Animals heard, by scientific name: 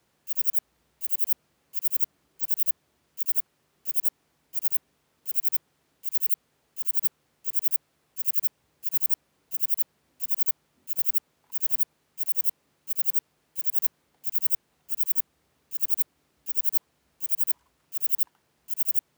Platycleis grisea